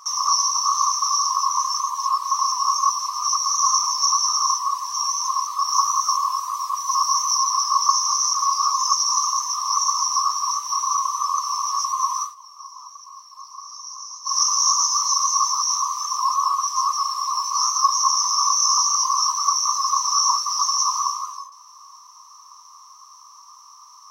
cicadas long
There was a giant swarm of cicadas, and I recorded them. You can hear the individual ones that are close in the background of millions of ones in the distance.
bugs, cicadas, insects, tone